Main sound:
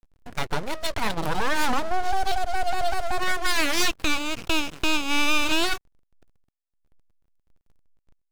laughter